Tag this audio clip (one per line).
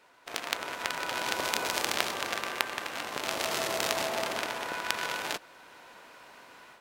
melody
love
happiness
orchestra
space
ambient